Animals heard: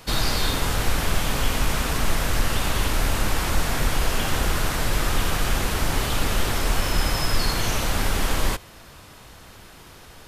Black-throated Green Warbler, Ovenbird, Red-eyed Vireo